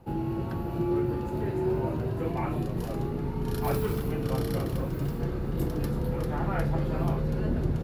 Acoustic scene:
subway